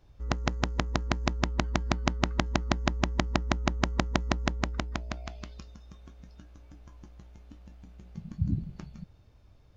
recording of mysterious mic noise